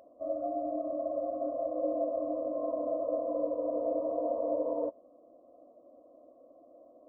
Space Sweep 01
This sample is part of the “Space Sweeps” sample pack. It is a 2:30 minutes long space sweeping sound with frequency going from high till lower. Created with the Windchimes Reaktor ensemble from the user library on the Native Instruments website. Afterwards pitch transposition & bending were applied, as well as convolution with airport sounds.